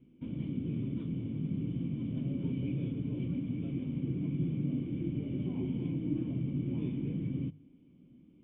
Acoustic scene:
subway